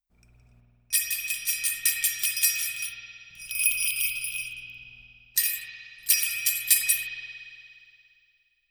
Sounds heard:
bell